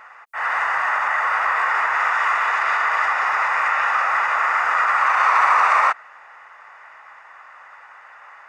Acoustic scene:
street